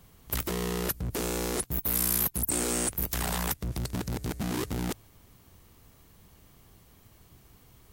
A basic glitch rhythm/melody from a circuit bent tape recorder.